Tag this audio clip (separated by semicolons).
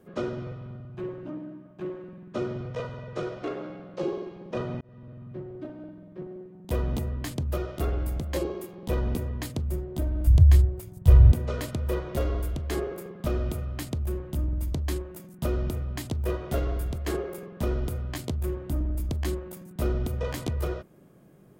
Happy; Music; GarageBand; Short